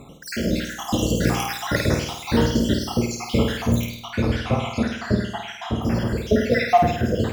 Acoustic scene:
cafe